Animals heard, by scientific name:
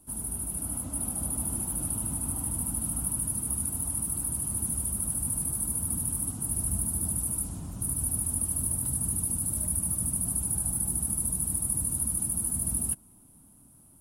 Tettigonia viridissima